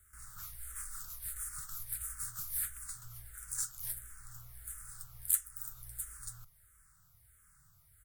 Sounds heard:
domestic sounds and home sounds